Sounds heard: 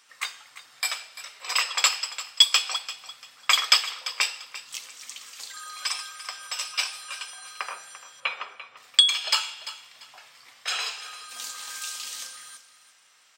cutlery dishes, phone ringing, running water